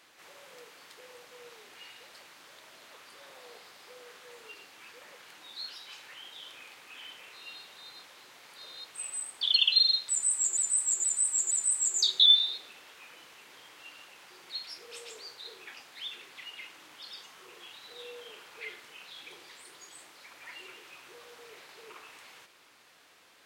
French Woods - Rainy Morning (take 2)
April 2018 at 9 in the morning, it's cloudy and a few small drops of rain are hitting the ground.
Location : South of France (Drôme Provençale) woods with a variety of birds.
recorded with a Tascam DR-40 with internal microphone in X/Y position + a Rode NTG-1.
denoised and mixed down.
ambiance, ambience, bird, birds, birdsong, cloudy, field-recording, forest, france, nature, rainy, spring